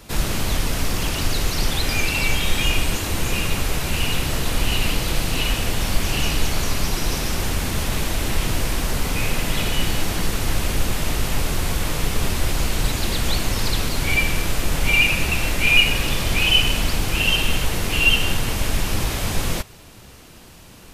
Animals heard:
Blackburnian Warbler, Blue Jay, Canada Warbler, Nashville Warbler, Swainson's Thrush